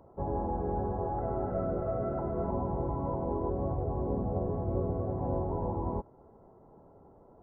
Once I made these pads for yourself. They are in my music. But you can use them totally free.
soundscape, texture